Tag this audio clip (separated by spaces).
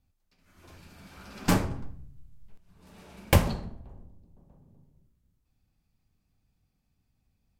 closing door metal shut slam slamming